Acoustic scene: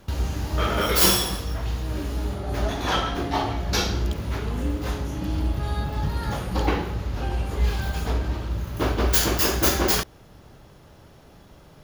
restaurant